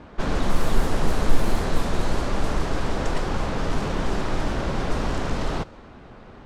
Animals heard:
Black-throated Blue Warbler, Ovenbird